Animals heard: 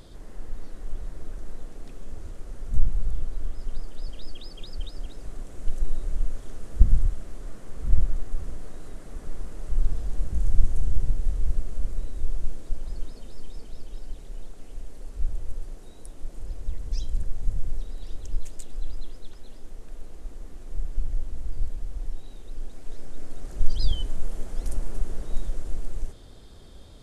Eurasian Skylark, Hawaii Amakihi, Warbling White-eye